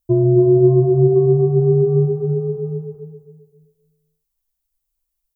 Modified bowl bell sound. pitch shifted up over the length of the tone.
ascending-sound, bells, bell-sequence, bowl-bells, sonic-phrase, temple-bells